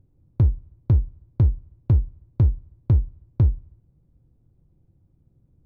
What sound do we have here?
Kick house loop 120bpm-03
loop, 120bpm, kick